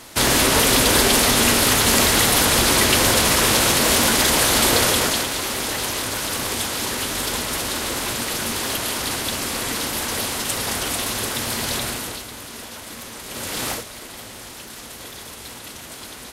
Ambient sound of rain and thunder out of a Berlin window.
Crediting is not necessary but appreciated.
Recorded with a Zoom H2n.
nature, thunder, weather, city, rain, ambient, lightning, raining, h2n, zoom, field-recording, storm